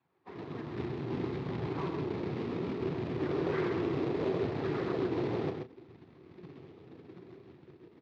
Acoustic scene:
residential area